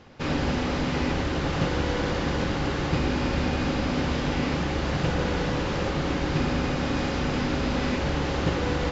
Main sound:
slide rail